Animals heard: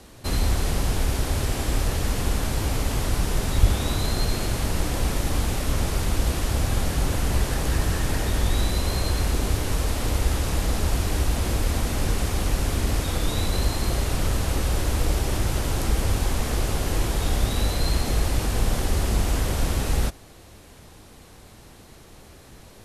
Eastern Wood-Pewee